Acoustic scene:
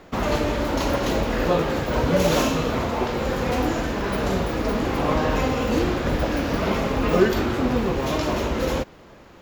subway station